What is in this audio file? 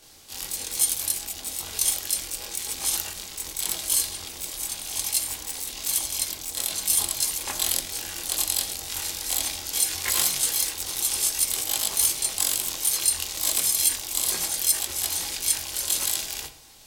bicycle peddle fast wheel spin clicky something in spokes
bicycle, clicky, fast, peddle, spin, spokes, wheel